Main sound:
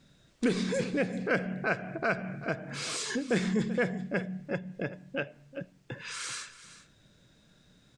laughter